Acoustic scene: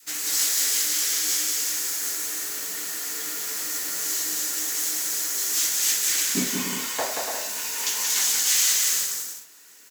restroom